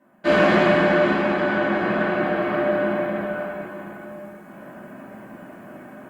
(Warning! Loud) sound made using lmms and audacity.